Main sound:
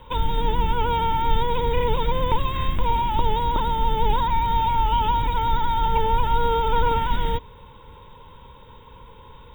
mosquito